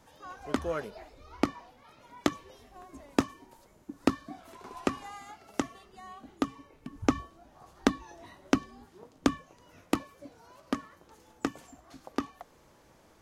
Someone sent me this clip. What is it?
From the playground